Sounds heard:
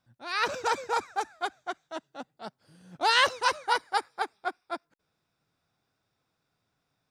laughter, human voice